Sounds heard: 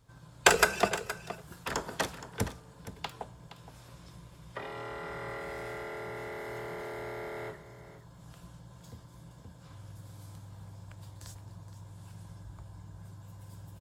coffee machine